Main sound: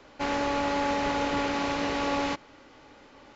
fan